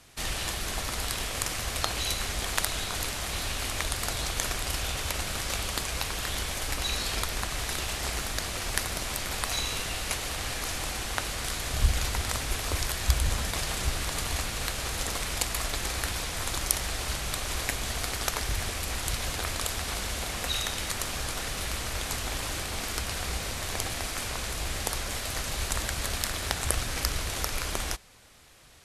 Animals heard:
American Robin